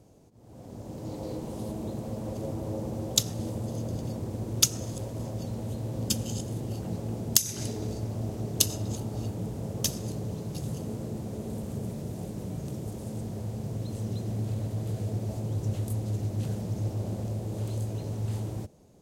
20220215.digging.under.01
Someone digs, with overheading helicopter noise. Matched Stereo Pair (Clippy XLR, by FEL Communications Ltd) into Sound Devices Mixpre-3
aircraft, army, digging, engine, field-recording, helicopter, military, trench, war